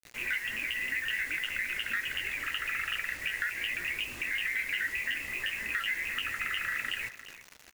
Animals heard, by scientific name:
Boana bischoffi, Leptodactylus latrans, Sphaenorhynchus surdus